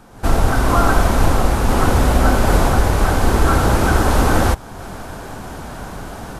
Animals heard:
Canada Goose